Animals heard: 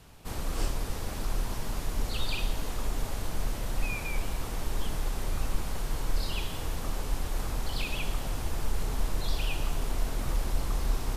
Blue Jay, Red-eyed Vireo